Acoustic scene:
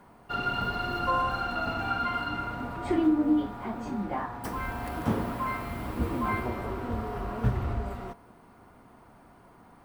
subway